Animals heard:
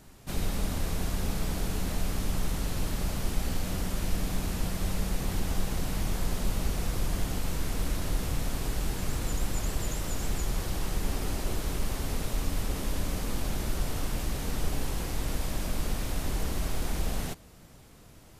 Black-and-white Warbler, Winter Wren